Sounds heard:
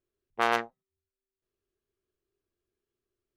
brass instrument, musical instrument, music